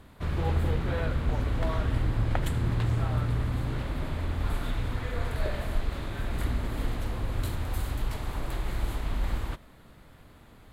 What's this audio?
Old Street - Policeman on the beat
ambiance, ambience, ambient, atmosphere, background-sound, city, field-recording, general-noise, london, soundscape